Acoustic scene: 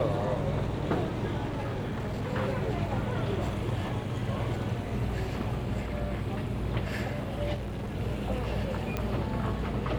crowded indoor